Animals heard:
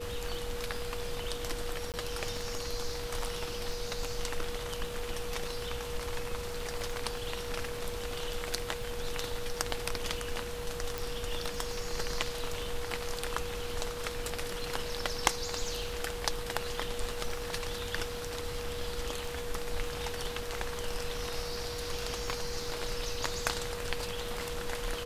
Chestnut-sided Warbler, Red-eyed Vireo